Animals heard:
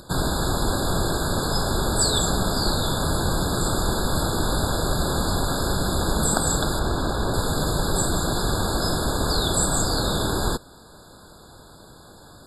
Rufous-collared Sparrow